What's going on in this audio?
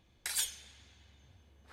Sword Slice 10
Tenth recording of sword in large enclosed space slicing through body or against another metal weapon.
movie, slash, sword, slice, foley